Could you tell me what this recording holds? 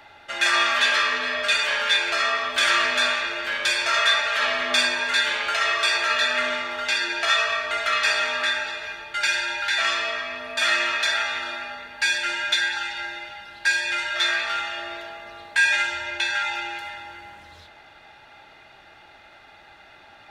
three church bells pealing / tres campanas de iglesia repicando
city, bells, spring, streetnoise, environmental-sounds-research, binaural